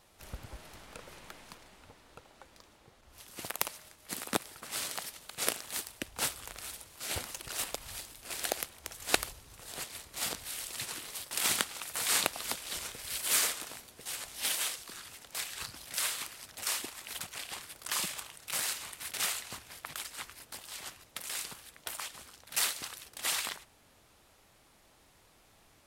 walking ambience forest autumn crunchy step walking leafes leaves walk footstep crunch
ambience, autumn, crunch, crunchy, footstep, forest, leafes, leaves, step, walk, walking